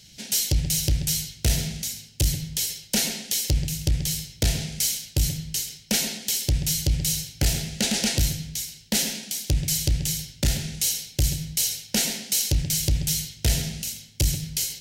Created on Ableton.
Used NI Studio Drummer Garage Kit w/custom effect rack to give it a gritty, tape-y sound.
Do with it as you please.
drum-loop, amen-break, hip-hop, 80-bpm, lo-fi, drums, loop